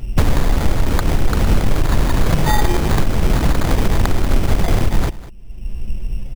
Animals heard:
Black-capped Chickadee, Ovenbird, Wood Thrush